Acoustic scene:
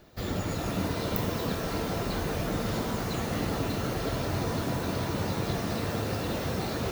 park